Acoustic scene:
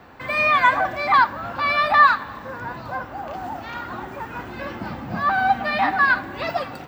residential area